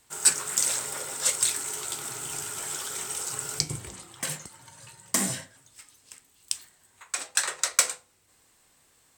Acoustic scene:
restroom